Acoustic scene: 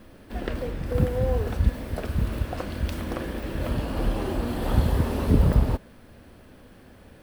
residential area